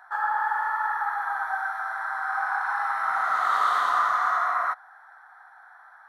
banshie scream
banshee, fear, ghost, haunted, horror, monster, pain, phantom, scary, screak, scream, screech, terror, thrill